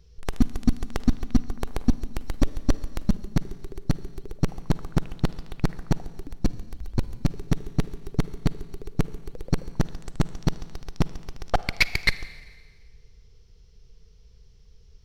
nord glitch 020
Something that resembles a beat with filter gurgles in the background. Clicks and noise and fun. Created with a Nord Modular synth.
bleep, beat